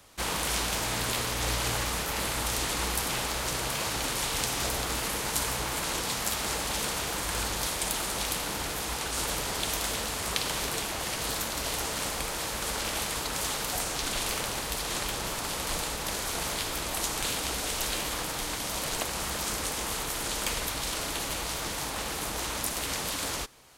rain slowing down
rain, nature, weather